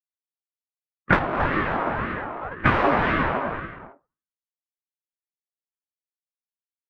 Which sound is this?
MITSUBISHI IMIEV electric car DOOR close
electric car DOOR close
electric, DOOR, car, close